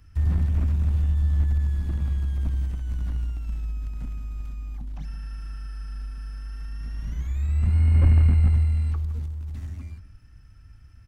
Digital Takeoff
Sound experiment: Like a flatbed scanner taking off into space
abstract, digital, electronic, experiment, glitch, lo-fi, modulation, noise, sci-fi, sound-design, synthesis